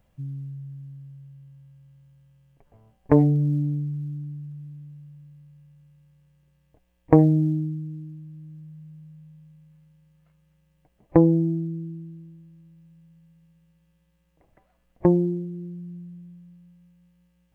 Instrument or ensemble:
electric guitar